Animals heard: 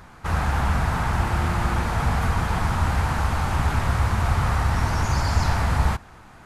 Chestnut-sided Warbler